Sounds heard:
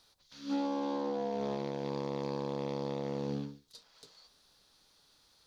wind instrument and woodwind instrument, musical instrument, music